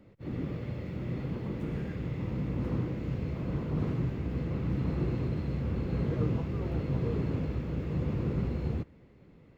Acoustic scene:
subway